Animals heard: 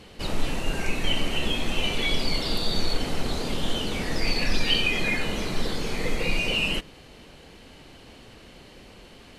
Hawaii Creeper, Iiwi, Red-billed Leiothrix